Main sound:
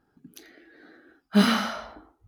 sigh